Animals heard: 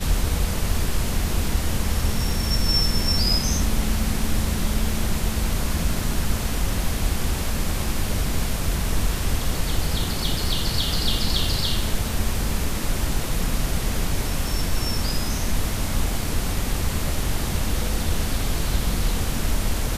Black-throated Green Warbler, Ovenbird